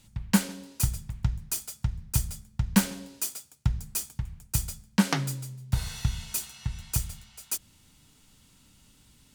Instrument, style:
drum kit, hiphop